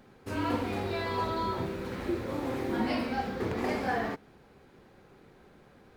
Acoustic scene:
crowded indoor